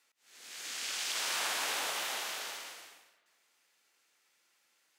Wave hitting shore.
beach, coast, field-recording, great-yarmouth, holiday, nnsac, ocean, sea, seaside, seasideresort, shore, surf, water, wave, waves, yarmouth